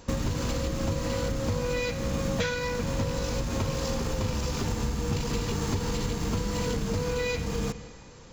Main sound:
slide rail